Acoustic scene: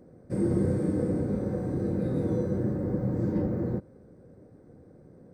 subway